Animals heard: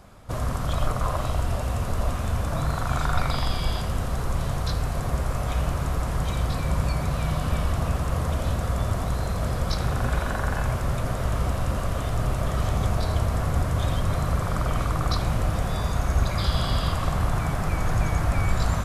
Common Grackle, Red-winged Blackbird, Tufted Titmouse, unidentified bird